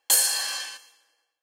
crisp ride
some ride cymbal
ride, hat, cymbal